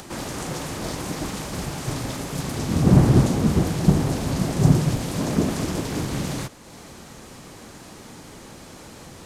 Stereo recording of a thunderstorm as it moved through. Includes thunder, rain, birds, dogs, kids. Some of the peek sounds are clipped. Good dynamic range.